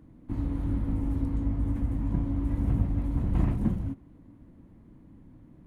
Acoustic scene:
bus